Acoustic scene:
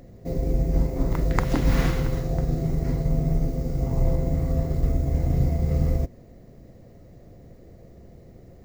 elevator